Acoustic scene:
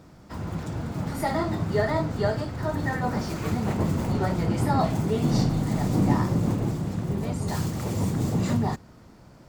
subway